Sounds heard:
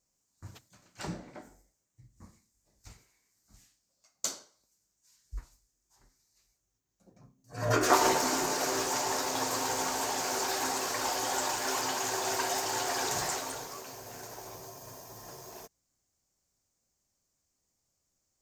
door open close, footsteps, light switch, toilet flushing